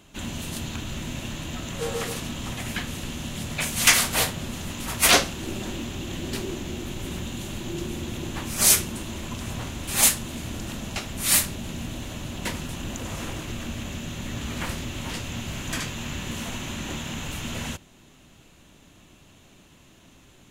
ripping paper ambix test
ambeo, zoom, foley, ripping, B-format, paper, ambix, sennheiser, ambisonic, f4